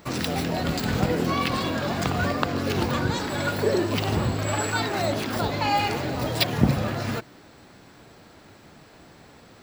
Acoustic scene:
park